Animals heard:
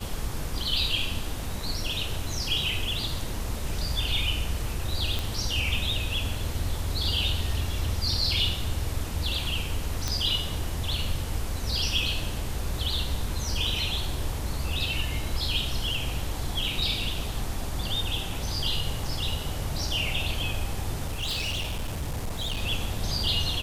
Red-eyed Vireo, Wood Thrush